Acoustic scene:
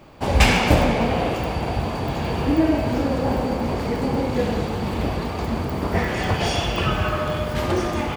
subway station